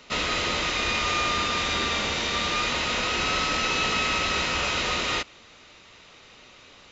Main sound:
pump